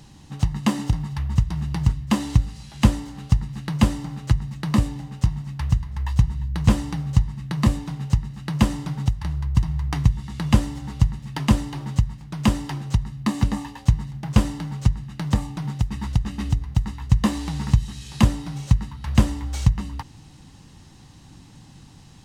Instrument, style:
drum kit, rock